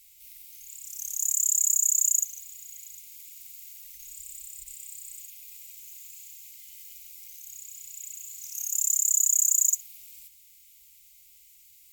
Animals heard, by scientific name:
Pholidoptera littoralis